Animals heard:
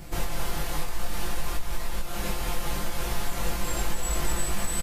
Golden-crowned Kinglet